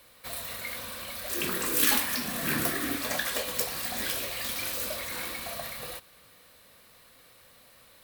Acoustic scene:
restroom